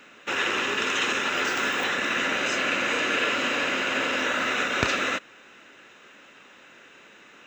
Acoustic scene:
bus